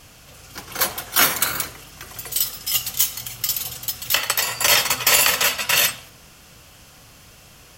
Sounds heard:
cutlery dishes, running water